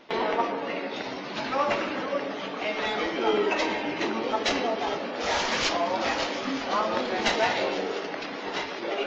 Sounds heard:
walk and footsteps